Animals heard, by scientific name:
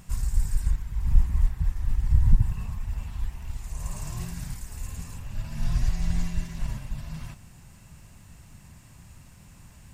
Chorthippus biguttulus